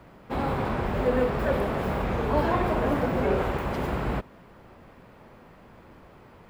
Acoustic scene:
subway station